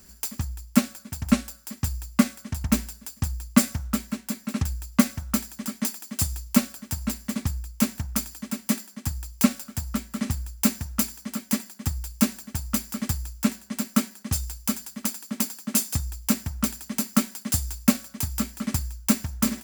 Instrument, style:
drum kit, dance